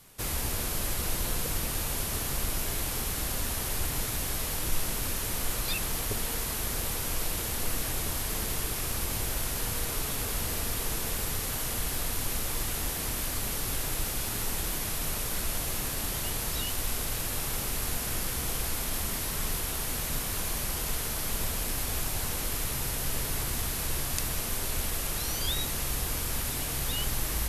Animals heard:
Hawaii Amakihi